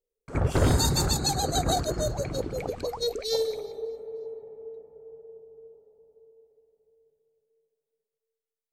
This is my Wife doing her best WITCHY laugh for Halloween, along with a clap of thunder and a boiling witches brew.